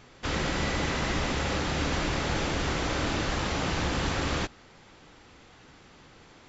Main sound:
valve